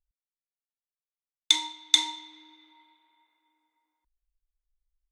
Xylophone Eye Blinks
Two cartoon "eye blinking" sounds performed on a synth xylophone instrument on Logic Pro. Credit's nice, but optional.
blink, wink, xylophone, cartoon, comedy, eye